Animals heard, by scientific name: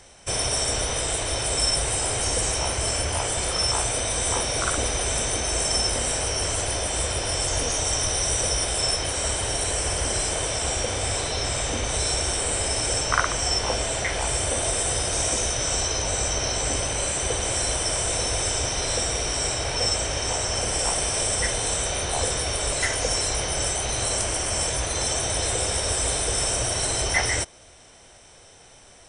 Dendropsophus elegans, Phyllomedusa distincta